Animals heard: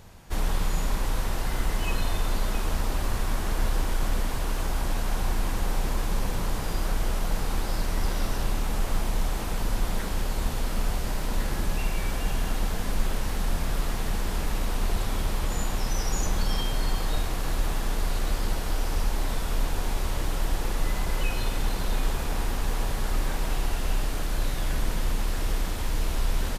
Brown Creeper, Hermit Thrush, Northern Parula